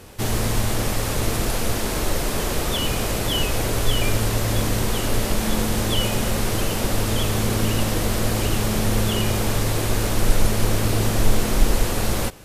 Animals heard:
American Robin